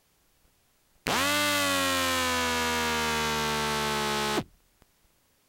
Phone transducer suction cup thing on various places on a remote control boat, motors, radio receiver, battery, etc.